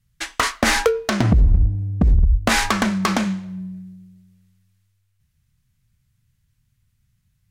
Trap Beat 130bpm
A trap beat made with XLN Addictive Drums in FL Studio 10. 22/10/14
130bpm, addictive, loops, beat, bpm, 130, trap, drums